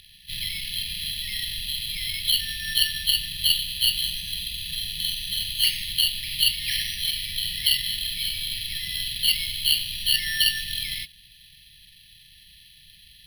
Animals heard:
Black-faced Antthrush, Gray Antbird, Hauxwell's Thrush, Screaming Piha, Thrush-like Wren, unidentified bird